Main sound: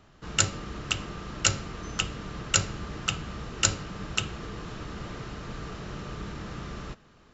valve